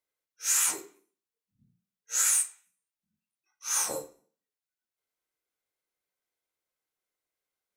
A whooshing sound I made with my voice.
Recorded with a CD-R King PC Microphone and processed on Adobe Audition.
swhish, swoosh, swosh, whoosh